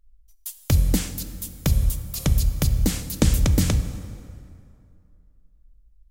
On Rd loop 2
Can be used with On Rd loop 1 to create a simple but decent drum beat.
8-bar, drum, hip, hop, loop, on-road